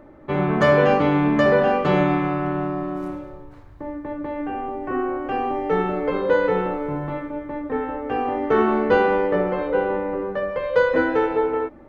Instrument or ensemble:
solo piano